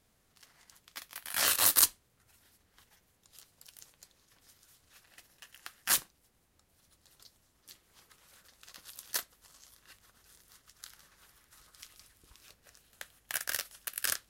velcro Fastener
Sound of velcroFastener. I tryed record various noises with it. Recorded with Zoom H1 internal mic.
noise, shoes, velcro-Fastener